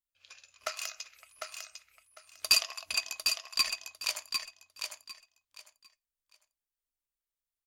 Me dropping ice into a glass. Noise Reduction used. Recorded at home using Conexant Smart Audio with AT2020 USB mic, processed with Audacity.
frozen, drink, ice-in-glass, Ice-Cubes, cold, thirsty, ice